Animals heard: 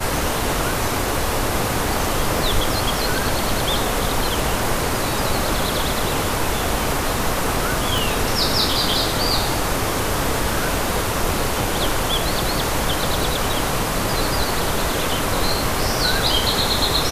Fox Sparrow, Mountain Quail